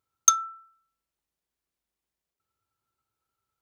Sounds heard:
marimba and xylophone, mallet percussion, percussion, musical instrument, music